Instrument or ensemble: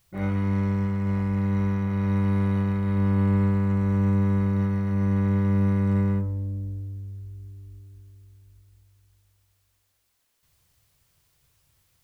cello